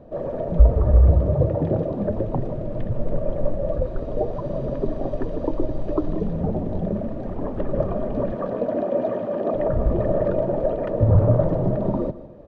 I used several Freesounder's fab files to create this one:
274491__timsc__under-water-sounds-while-scuba-diving
147187__hampusnoren__under-water-bubbling
147182__hampusnoren__under-water-splash-7